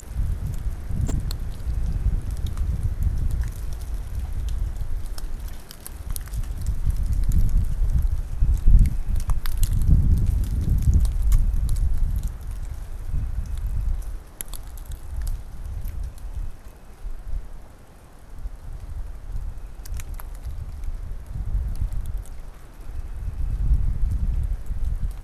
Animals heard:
Tufted Titmouse